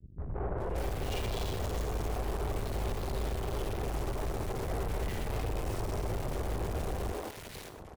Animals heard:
Veery, Wood Thrush